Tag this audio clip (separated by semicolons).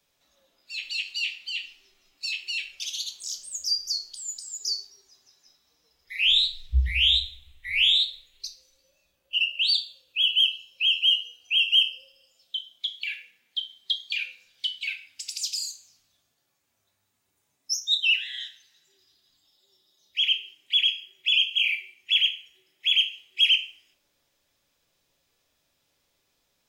bird; field-recording; bird-song; song-thrush